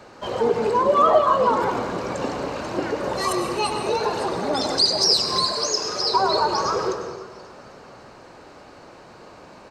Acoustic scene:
park